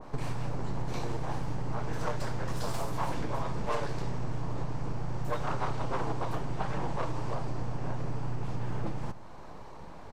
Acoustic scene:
bus